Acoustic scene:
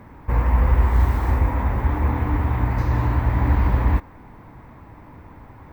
elevator